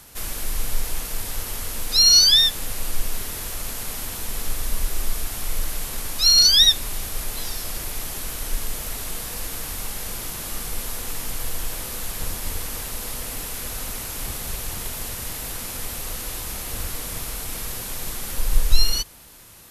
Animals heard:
Hawaii Amakihi